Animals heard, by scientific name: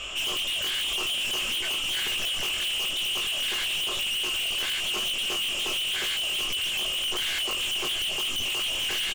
Boana bischoffi, Boana faber, Leptodactylus latrans, Physalaemus cuvieri, Scinax perereca